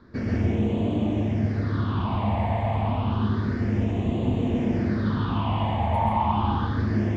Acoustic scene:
subway station